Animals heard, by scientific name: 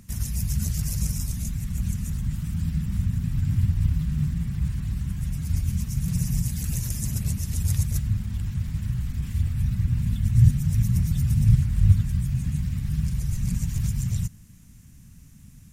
Pseudochorthippus parallelus